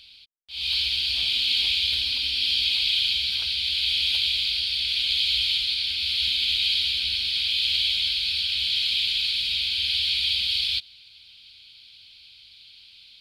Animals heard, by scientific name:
Psaltoda moerens